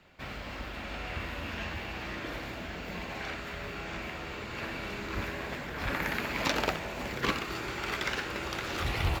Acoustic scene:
residential area